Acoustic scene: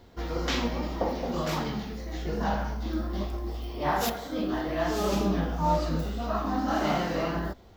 crowded indoor